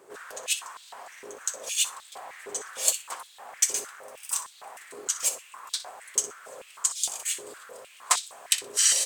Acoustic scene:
kitchen